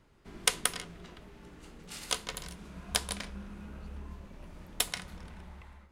mySound-49GR-Flori
Sounds from objects and body sounds recorded at the 49th primary school of Athens. The source of the sounds has to be guessed.
49th-primary-school-of-Athens, drop, Flori, Greece, mySound, pencil, TCR